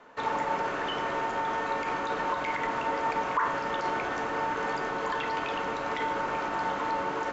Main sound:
pump